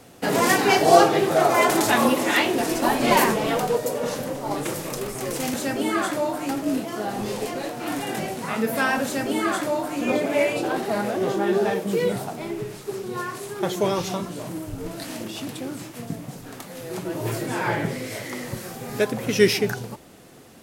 Dutch restaurant ambience (wide space)
atmosphere, voices, cafe, chatter, children, talk, chat, ambience, background-sound, soundscape, walla, ambiance, restaurant, ambient, chatting, adults, cups, people, crowd, talking, atmo, Dutch, general-noise, field-recording, conversation